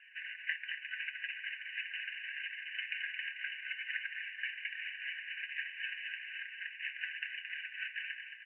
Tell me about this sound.
Horsewagon steady:stop dirt:pavement
Horsewagon from 18th century
driving, horse, wagon